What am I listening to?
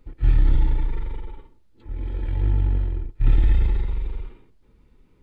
Two ,Lightweight growl of a dragon or monster etc